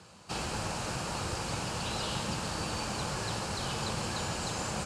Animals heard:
Blackburnian Warbler, Ovenbird, Red-eyed Vireo